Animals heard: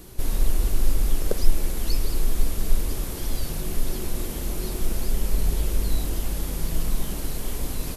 Eurasian Skylark, Hawaii Amakihi, House Finch